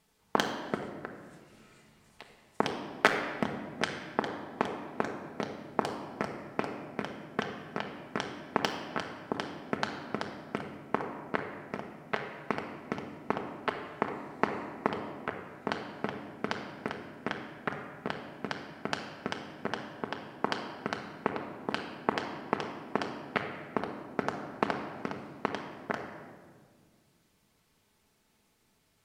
Hard-soled shoes on a tile floor with a fast pace. Recorded using a Shure SM58 microphone.